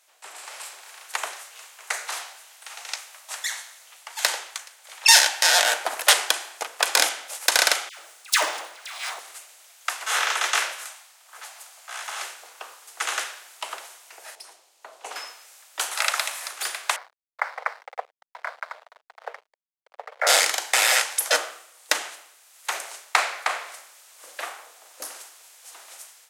20190101 wooden.floor.creaking
Close take of someone walking on a creaky wooden floor. EM172 Matched Stereo Pair (Clippy XLR, by FEL Communications Ltd) into Sound Devices Mixpre-3 with autolimiters off.
creaking, wooden, walk, stairs, floor, footsteps, field-recording